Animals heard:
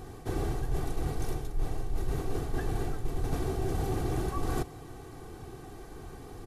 Canada Goose